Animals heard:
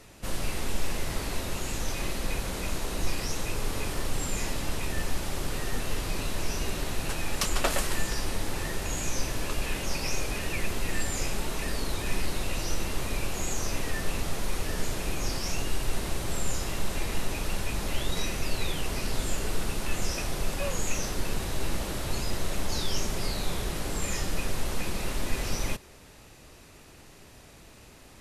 Rufous-collared Sparrow